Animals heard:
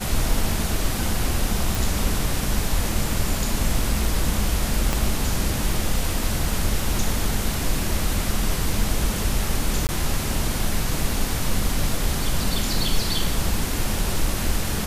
Golden-crowned Kinglet, Ovenbird